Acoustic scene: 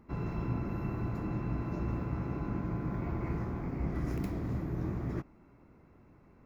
subway